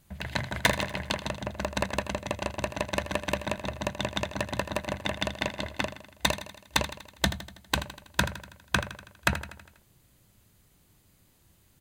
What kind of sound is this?
Fr : Un couteau sur une planche de bois
En : A knife on wood.
Couteau, cuisine, kitchen, knife, wood